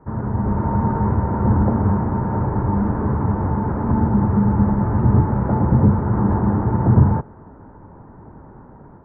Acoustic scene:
car